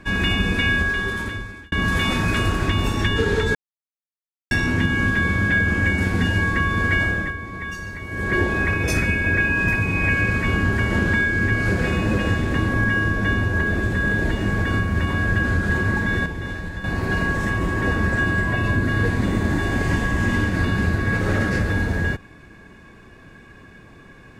3 17 07 el paso train
this is the clanging of bells as a train passed by in el paso, texas.
bell, clang, train